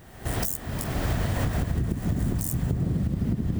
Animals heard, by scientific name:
Chorthippus brunneus